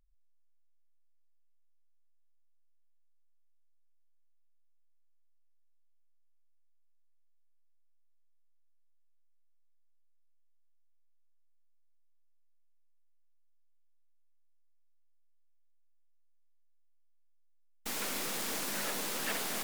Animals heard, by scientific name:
Chorthippus mollis